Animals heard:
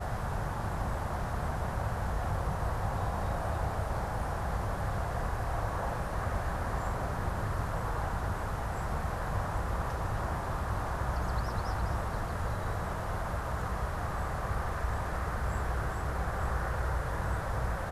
American Goldfinch, unidentified bird